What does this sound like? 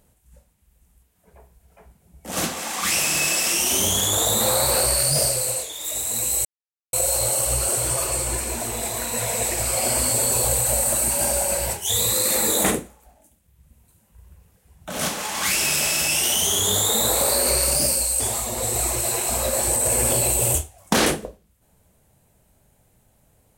Flying a quad copter indoors. Recorded on a Wileyfox Storm phone. About 20 seconds in, some card is ingested into the rotor blades resulting in a crash.